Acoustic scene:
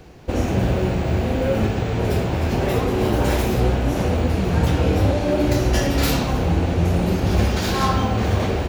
cafe